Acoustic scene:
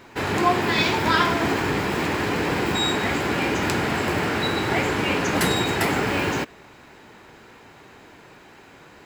subway station